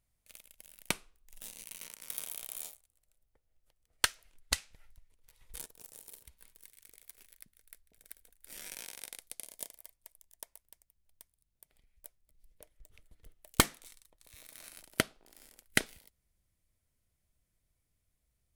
Soda bottle sticker
Miked at 2-4" distance.
Plastic pop bottle squeezed, causing label to peel off bottle, and creating popping kinks in bottle.
plastic, bottle, resonant, pop, sticker, peel